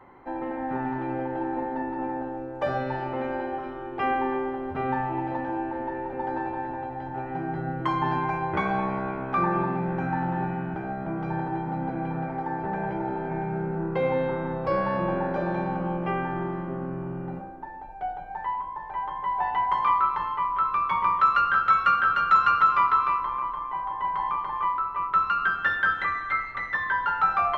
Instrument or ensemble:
solo piano